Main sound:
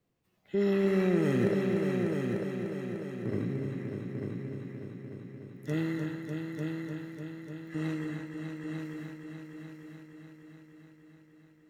sigh